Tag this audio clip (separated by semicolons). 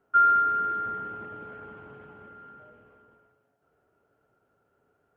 hit; metal; percussion; one-shot